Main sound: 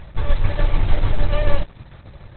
mosquito